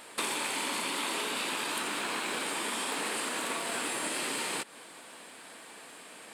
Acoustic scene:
residential area